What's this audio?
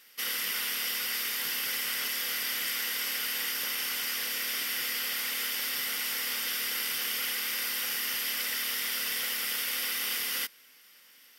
cassette voicerecorder play mechanical turning gringing buzz4
voicerecorder, turning, gringing, cassette, play, mechanical, buzz